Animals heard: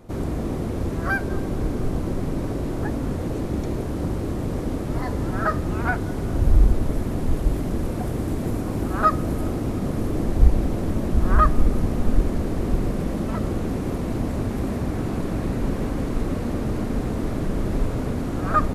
Canada Goose